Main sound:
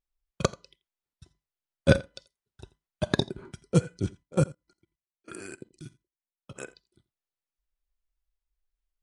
speech